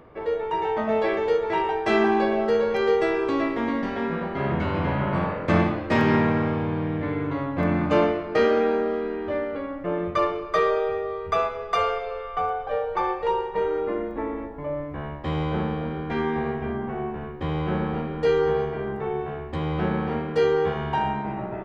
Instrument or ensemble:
solo piano